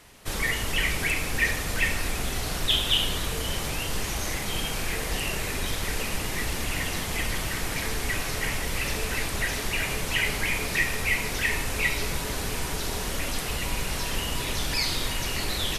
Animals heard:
Yellow-whiskered Greenbul